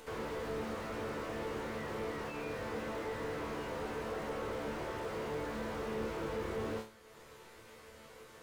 Distant thunder recorded with a Rode Stereo Videomic